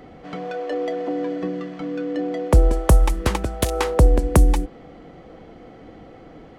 ABOUT THIS RELEASE:
This track contains a wonderful combination of pop and chipmusic, as well as a catchy melody and an optimistic attitude. The music has a strong tempo and is great for uplifting endeavors such as pushing forward, powering up, and expending all of one’s energy.
Thank you for listening.
USAGE RIGHTS AND LIMITATIONS:
This work's author MUST be properly credited as follows:
Snabba Ladda, Snappy beat, Cheerful feeling!
ABOUT THE ARTIST:
Creatively influenced by the likes of Vangelis, Jean Michel Jarre, KOTO, Laserdance, and Røyksopp, Tangerine Dream and Kraftwerk to name a few.
Thank you for your cooperation.
Take care and enjoy this composition!